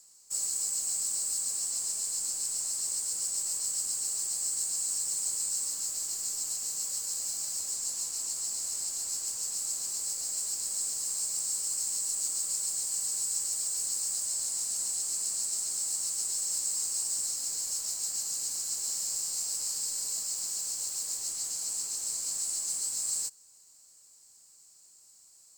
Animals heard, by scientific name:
Metaplastes ornatus